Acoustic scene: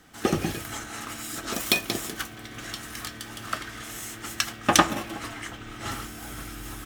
kitchen